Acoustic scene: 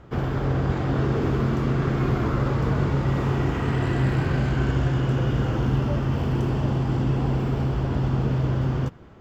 street